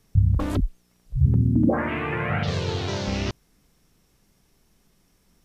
Taken from an improve session on my old Jx-8p synthesizer that was sampled straight into my k2000. This one is lower notes
analog, instrument, instrumental, lo-fi, lofi, loop, noisy, synth